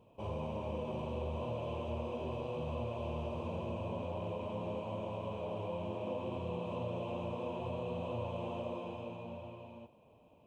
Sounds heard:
singing, musical instrument, human voice, music